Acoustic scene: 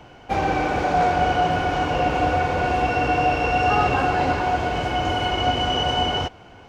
subway station